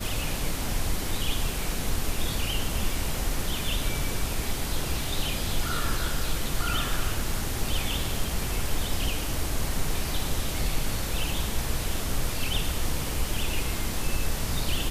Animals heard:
American Crow, Ovenbird, Red-eyed Vireo